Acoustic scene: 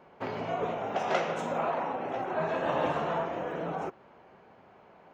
cafe